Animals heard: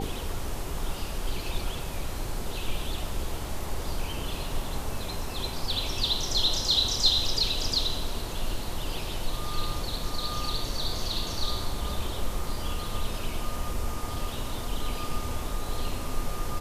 Eastern Wood pewee, Ovenbird, Red-eyed Vireo